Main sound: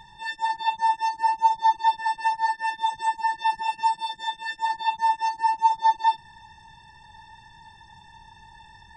beep or bleep